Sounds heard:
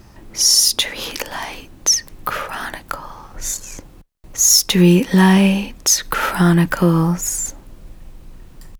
whispering, human voice